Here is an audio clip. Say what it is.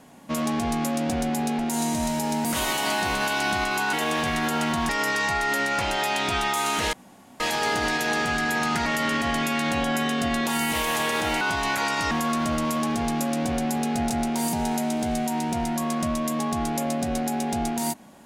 Run Under The Sun
One of my older tracks from 2009 :) It's a 3-minute long inspirational experience showing the feeling of someone running to their dream!
action, dynamic, easy, fast, inspiration, light, race, rock, under, walk